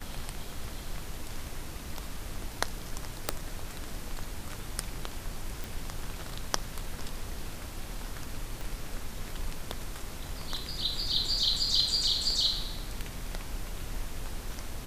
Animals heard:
Ovenbird